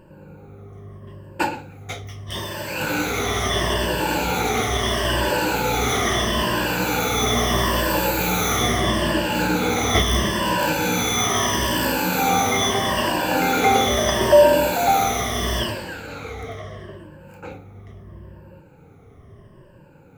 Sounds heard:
microwave, phone ringing, vacuum cleaner